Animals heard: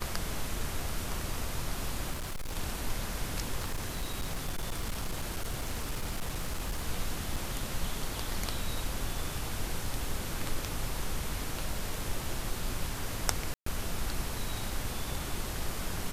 Black-capped Chickadee, Ovenbird